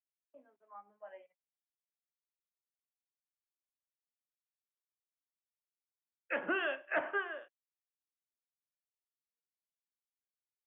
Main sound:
cough